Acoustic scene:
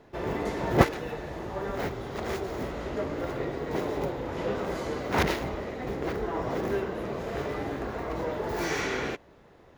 restaurant